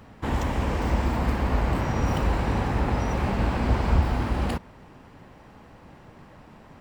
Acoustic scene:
street